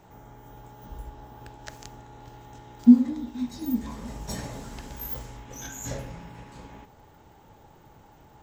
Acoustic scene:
elevator